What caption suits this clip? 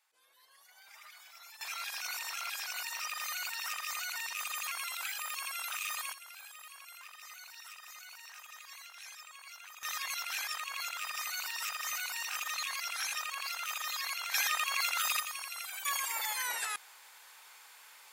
Another rewind I made in Audacity